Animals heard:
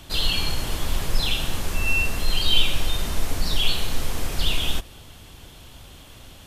Eastern Wood pewee, Hermit Thrush, Red-eyed Vireo